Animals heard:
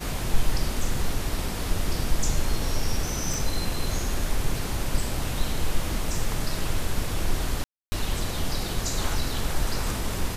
Black-throated Green Warbler, Ovenbird